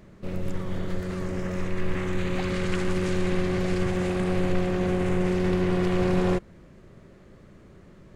Moottorivene, kumivene, ohi / Rubber boat, motorboat, approaching, passing by, receding, small waves lapping, distant seagulls, Yamaha 20 h.p. outboard motor
Vene lähestyy kaukaa, ohiajo läheltä rantaa, etääntyy. Pienet aallot liplattavat, kaukaisia lokkeja. Yamaha, 20 hv perämoottori.
Paikka/Place: Suomi / Finland / Pori
Aika/Date: 30.07.1993
Boat, Boats, Dinghy, Field-recording, Finland, Finnish-Broadcasting-Company, Kumivene, Moottorivene, Motorboat, Outboard-engine, Rubber-boat, Soundfx, Suomi, Tehosteet, Vene, Veneet, Veneily, Vesiliikenne, Waterborne-traffic, Yle, Yleisradio